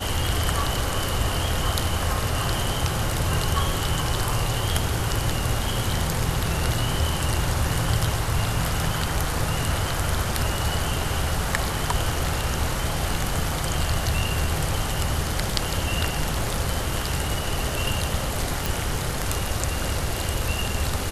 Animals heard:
Canada Goose